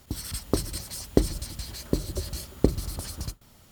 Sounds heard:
writing, domestic sounds and home sounds